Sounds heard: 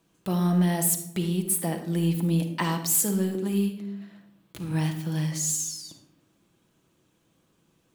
female speech and woman speaking, speech, human voice